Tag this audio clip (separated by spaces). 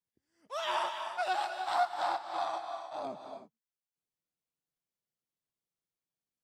fx laughter processed